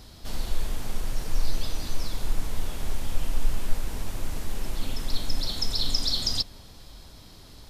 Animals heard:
Chestnut-sided Warbler, Ovenbird, Red-eyed Vireo